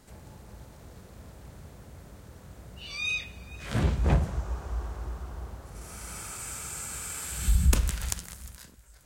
snatching snake eggs
a baby snake hatches only to find itself the meal of an owl
crack, snake, egg-snatch, egg, owl